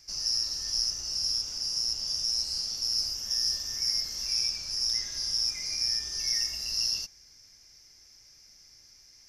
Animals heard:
Hauxwell's Thrush